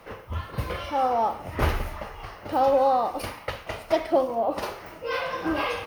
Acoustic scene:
crowded indoor